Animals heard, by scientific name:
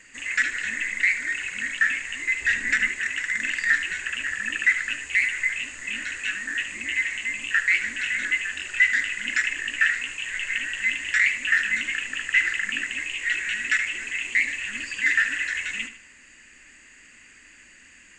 Boana bischoffi, Dendropsophus minutus, Leptodactylus latrans, Sphaenorhynchus surdus